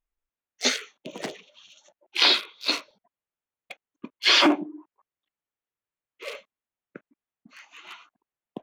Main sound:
sniff